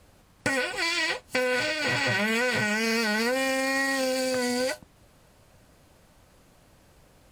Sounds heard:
fart